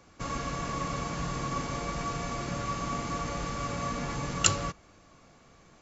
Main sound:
valve